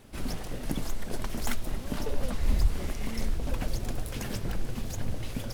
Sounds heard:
bird vocalization and bird call and bird song, bird, wild animals, animal